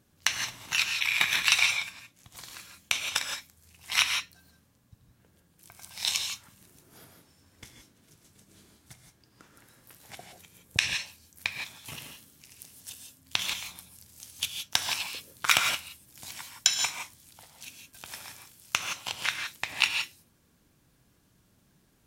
GRabación de un plato, luego plato roto, y plato con puré. Recording a plate, then broken plate and bowl and mash.